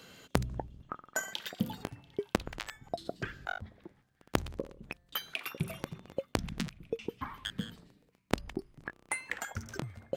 doggy glitch
lowercase minimalism quiet sounds
lowercase, minimalism, quiet, sounds